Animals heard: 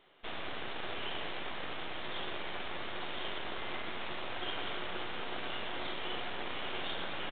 Hermit Thrush, Red-eyed Vireo